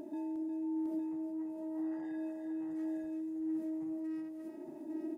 Making my singing bowl sing
singing, bell, tibetan, sing, ringong